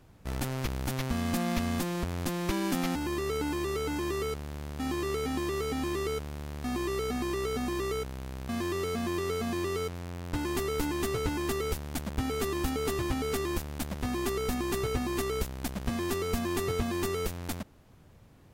Storm RG - Cool Journey
130bpm loop created for the Android game Storm RG.
space, chiptune, loop, video-game, retro, 8-bit, electro, spaceship, arcade